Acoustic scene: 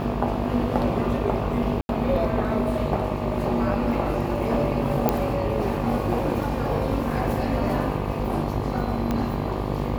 subway station